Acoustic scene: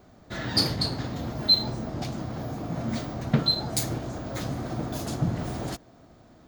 bus